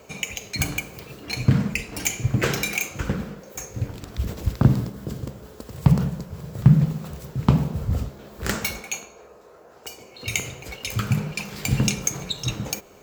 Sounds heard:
cutlery dishes, footsteps